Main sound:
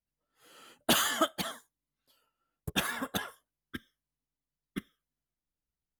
cough